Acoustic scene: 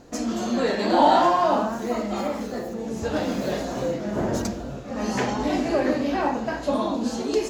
crowded indoor